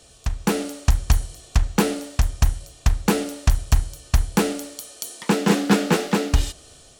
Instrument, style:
drum kit, rock